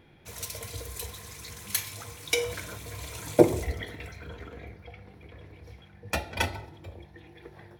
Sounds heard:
cutlery dishes, running water